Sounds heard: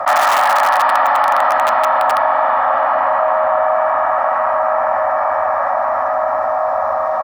gong, percussion, musical instrument, music